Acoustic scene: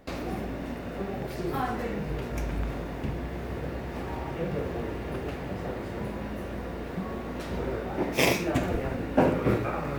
cafe